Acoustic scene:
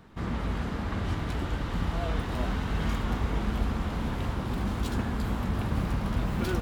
residential area